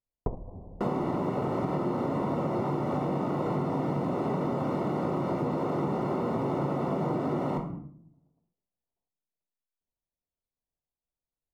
Knall19 1zu16
a systematic series: I´ve recorded the pop of a special packaging material several times with different mic settings. Then I decreased the speed of the recordings to 1/2, 1/4, 1/8 and 1/16 reaching astonishing blasting effects. An additional surprising result was the sound of the crumpling of the material which sound like a collapsing brickwall in the slower modes and the natural reverb changes from small room to big hall
crack, pop, smacker, snapper, whang